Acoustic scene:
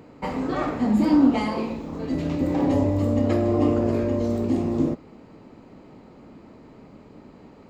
cafe